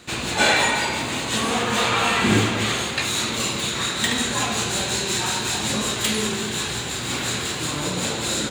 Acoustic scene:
restaurant